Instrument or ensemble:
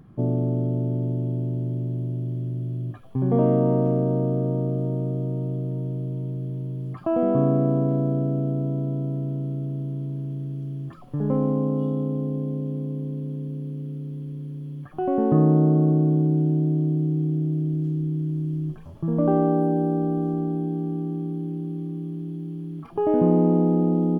electric guitar